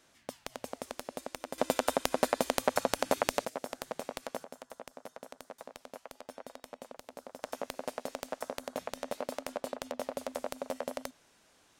Boolean Acid Hats
Electronic hi-hats percussionloop
electronic, high-hats-loop, percussion